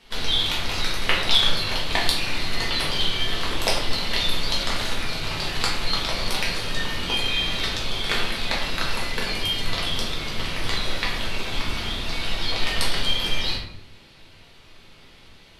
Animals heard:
Iiwi